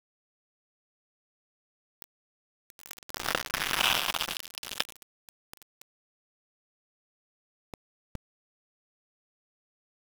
Recorded on a ZOOM Digital H4N recorder with a hand made crystal microphone attached. This is the sound of a piece of paper being ripped in half.
COM371, class